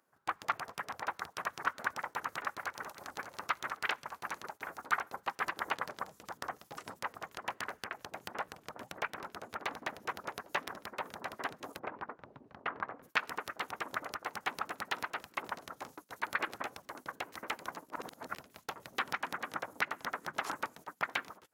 Tapping of hand on plastic sheet film. Recorded with mono microphone and ensemble. No post processing